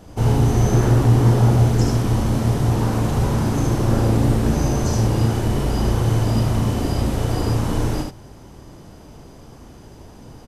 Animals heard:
Rufous-capped Warbler